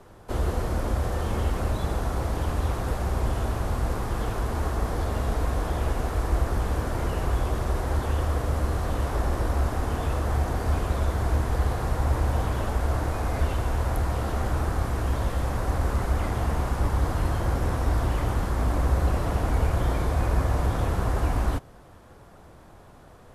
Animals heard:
unidentified bird